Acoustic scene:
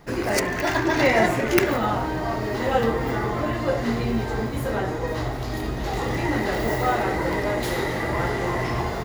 cafe